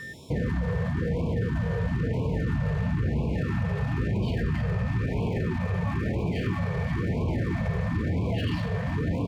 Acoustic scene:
subway